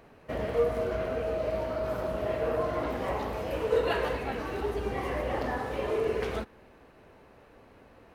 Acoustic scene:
subway station